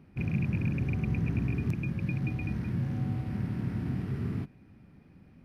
dark-ambient-layered-atmosphere
Dark drony ambience
isolation, suspense, creepy, void, drone, deep, arctic, ambience, dark